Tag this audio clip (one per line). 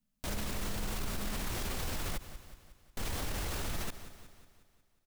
basic-waveform
multisample
reaktor
triangle